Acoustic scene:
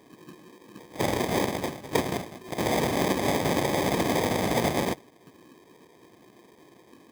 restroom